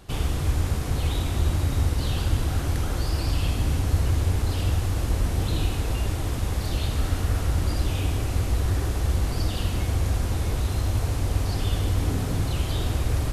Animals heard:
Red-eyed Vireo